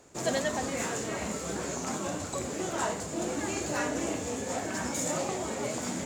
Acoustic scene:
crowded indoor